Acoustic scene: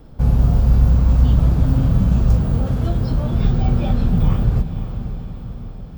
bus